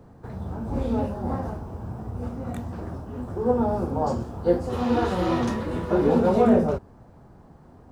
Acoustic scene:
crowded indoor